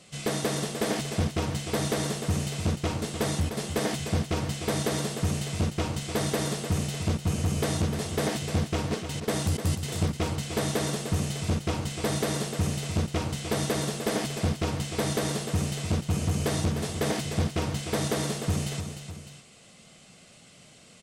variation of "apox-A" : vst slicex reconstuct sample" and soundforge 7 for edition